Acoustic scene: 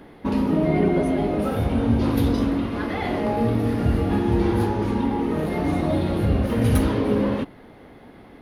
crowded indoor